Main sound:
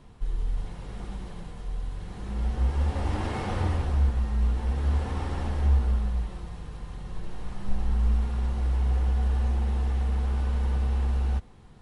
car